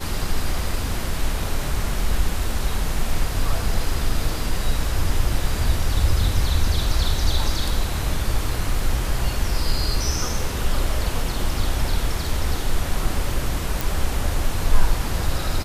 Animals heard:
Black-throated Blue Warbler, Dark-eyed Junco, Ovenbird